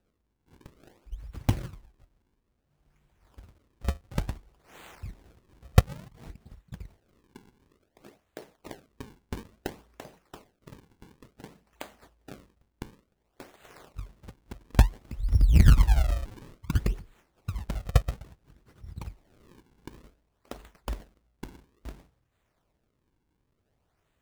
Footsteps Office
Footsteps, Interior